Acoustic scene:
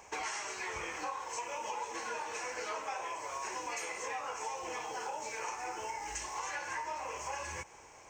crowded indoor